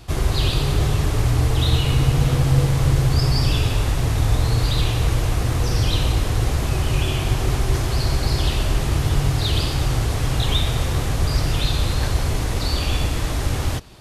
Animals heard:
Red-eyed Vireo